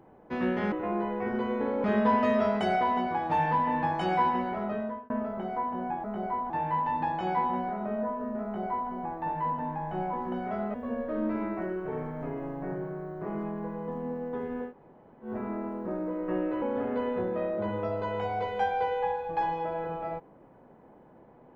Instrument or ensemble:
solo piano